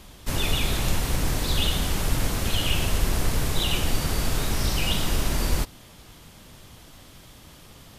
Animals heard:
Black-throated Green Warbler, Red-eyed Vireo